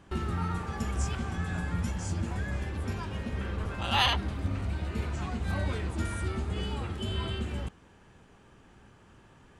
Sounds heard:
bird, human voice, wild animals, animal